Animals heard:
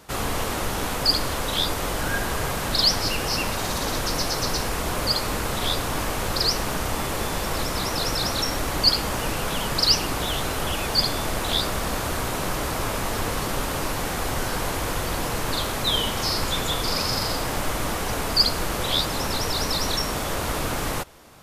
Dusky Flycatcher, Fox Sparrow, MacGillivray's Warbler, Mountain Quail, Western Tanager